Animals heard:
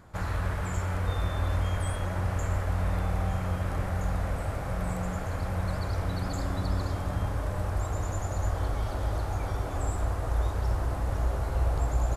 Black-capped Chickadee, Common Yellowthroat, Northern Cardinal, Song Sparrow